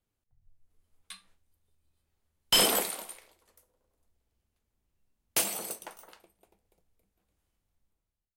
This Foley sample was recorded with a Zoom H4n, edited in Ableton Live 9 and Mastered in Studio One.
sound, field-recording, movement, mic, Foley, microphone, design, glass, rustle, bottle